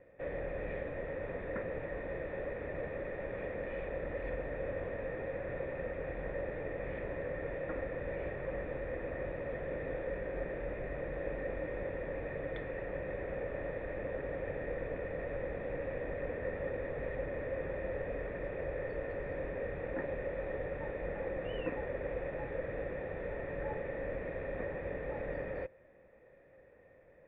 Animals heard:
Golden-faced Tyrannulet, Slate-throated Redstart